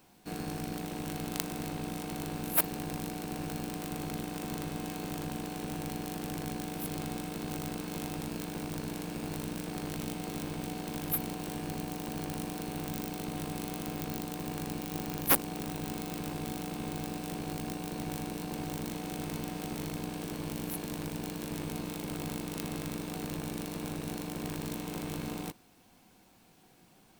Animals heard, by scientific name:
Poecilimon hoelzeli